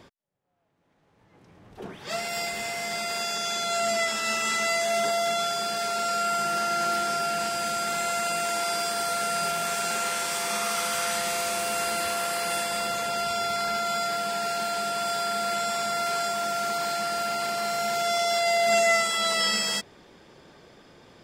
Nike Hercules missile being lowered from launch position. Recorded on August 2, 2008 at launch site SF-88L, one of the hundreds of US Army Nike missile batteries that formed rings around major US cities and other strategic locations from 1954-1974. Nike missiles, which could be equipped with high explosive or moderate-yield nuclear warheads, were intended as last resort defense against Soviet bomber attack.
Site SF-88L is in the Marin Headlands of California (near San Francisco) and has been preserved as a museum staffed by volunteer Nike veterans. The bunker elevator and launch platform have been restored to operating order, and visitors can watch as a missile (sans warhead, we're assured) is raised from underground and into its launch position in less than a minute.